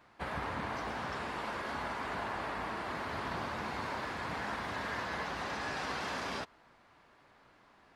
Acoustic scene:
street